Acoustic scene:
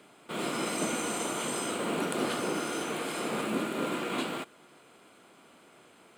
subway